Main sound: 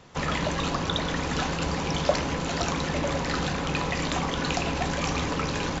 pump